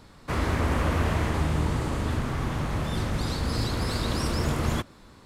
0319 Machine and traffic
Quiet machine, traffic and birds. And a motorbike.
20120620
birds, field-recording, korea, machine, motorbike, seoul, traffic